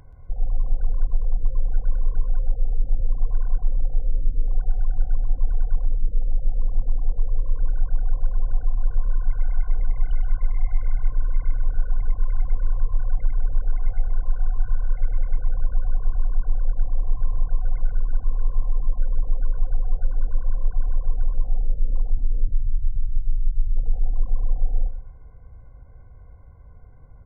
Bubbling / Beeping Low fi with rumble